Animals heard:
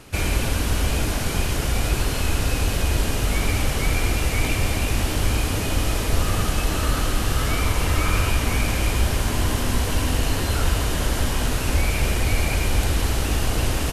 Tufted Titmouse